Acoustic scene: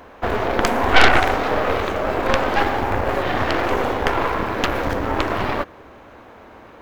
crowded indoor